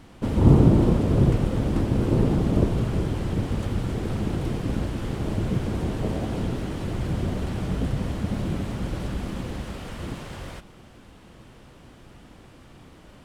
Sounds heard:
thunder, rain, water, thunderstorm